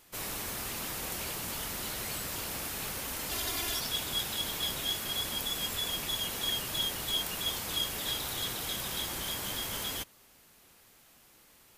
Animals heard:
Nubian Woodpecker